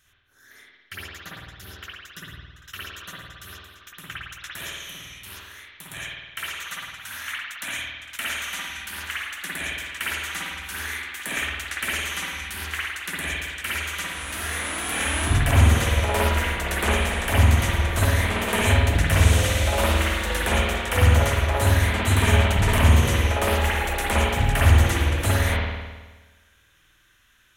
crunch beat 132 BPM M
Stereo beat with some Melody/bass. Made in my daw.
All for the pack, the beats 'n stuff pack!
kick, big, beat, bass, break, beatbox